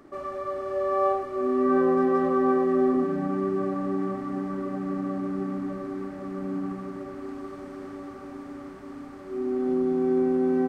A short sequence. I recorded my flute on a program that adds an effect, an accompanying sound- lower than my flute. Sounds like two instruments. Could add a melancholic or mystical atmosphere to a film or game.
ambient, music